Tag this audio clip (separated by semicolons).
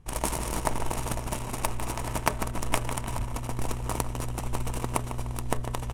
Water; sizzle; heat; steam; hiss